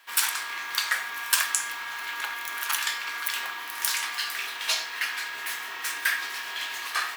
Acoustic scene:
restroom